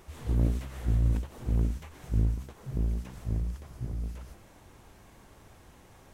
Singing sand dune
burping, drone, musical-sand-dune